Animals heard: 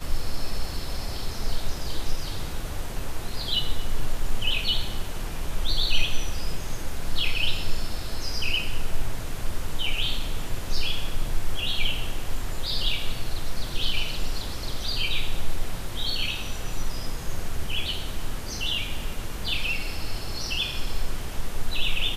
Black-throated Green Warbler, Ovenbird, Pine Warbler, Red-eyed Vireo